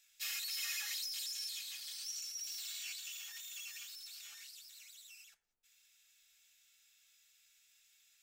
Bowed Styrofoam 4
Polystyrene foam bowed with a well-rosined violin bow. Recorded in mono with a Neumann KM 184 small-diaphragm cardioid microphone from 5-10 inches away from the point of contact between the bow and the styrofoam.
harsh-noise, noise, screech, harsh, synthetic, howl, bowed, plastic, bow, high-frequency, polystyrene, polymer, styrofoam